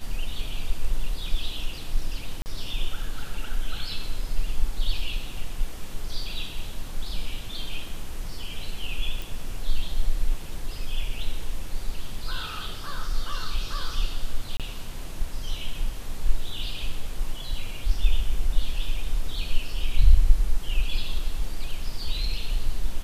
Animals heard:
American Crow, Ovenbird, Red-eyed Vireo